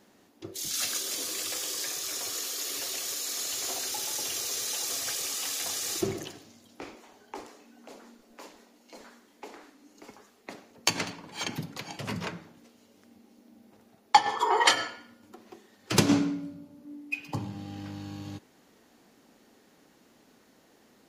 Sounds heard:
cutlery dishes, footsteps, microwave, running water